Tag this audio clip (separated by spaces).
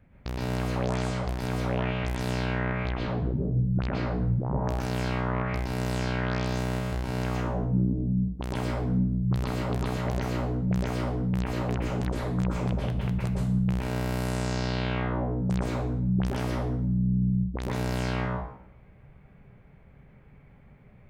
analogue Bass MC-202